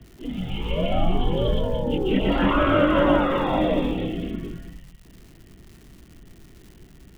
Oh WoW2
Audio, Background, Effect, Electronic, Funny, Sound, Spooky